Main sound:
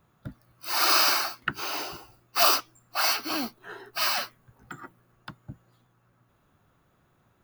sniff